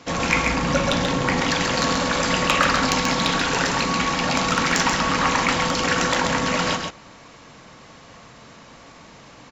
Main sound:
pump